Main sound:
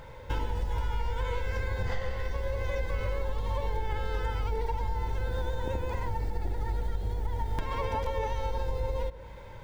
mosquito